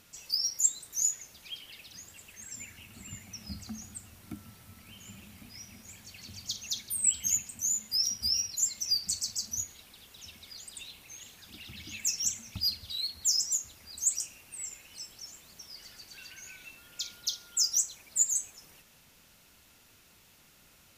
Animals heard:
Amethyst Sunbird